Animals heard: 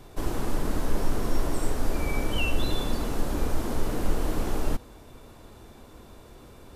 Hermit Thrush, White-throated Sparrow